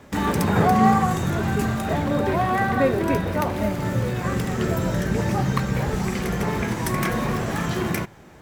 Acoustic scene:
street